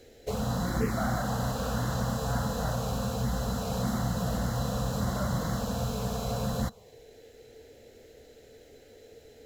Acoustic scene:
restaurant